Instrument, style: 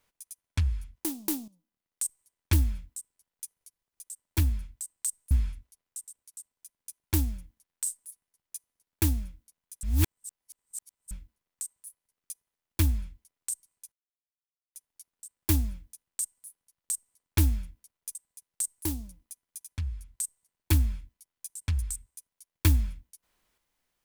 drum kit, reggae